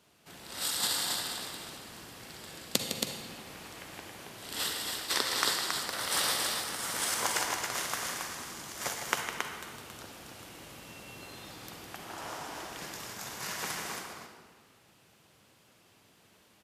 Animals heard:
Hermit Thrush